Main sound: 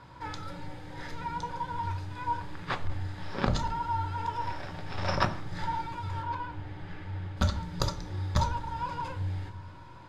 mosquito